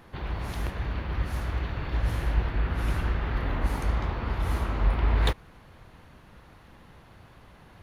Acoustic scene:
residential area